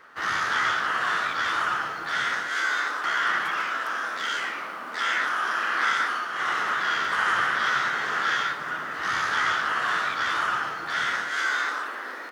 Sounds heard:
crow, bird, wild animals, animal